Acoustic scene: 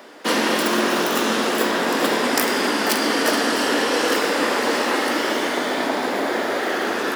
street